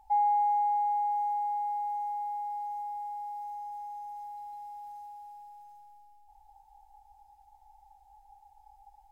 Sample of a saron key from an iron gamelan. Basic mic, some compression. The note is pelog 4, approximately a 'G#'